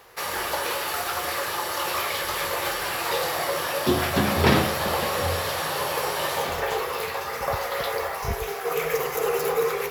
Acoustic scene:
restroom